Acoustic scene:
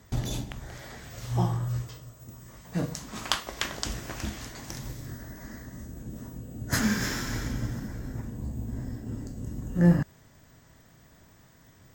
elevator